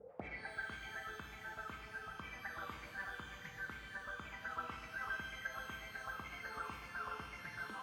Synthwave 120bpm
This sound was created with layering and frequency processing.
BPM 120
Synthwave, Beat, 120bpm, Music, Loop, Vintage, Retrowave, LoFi, Background, Dance, Electro